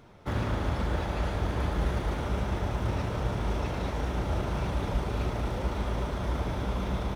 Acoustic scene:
street